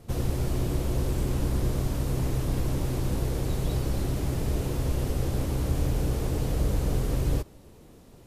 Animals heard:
Magnolia Warbler